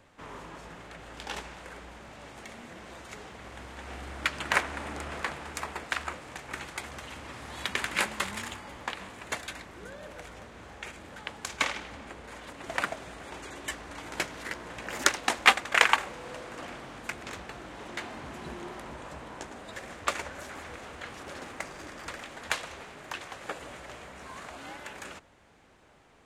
Skateboarders, BMX freestylers and roller bladers all having a good time at the skate park in Brussels City Center on this late sunny autumn afternoon. Doens't get much more urban then this. Equipment note: Pearl MSH-10 microphone via Sound Devices 302 field mixer to Sound Devices 702 recorder. MS recording decoded to AB stereo at the mixer stage. Some low cut EQ and limiting applied.
city, skaters, atmosphere, outdoor, citynoise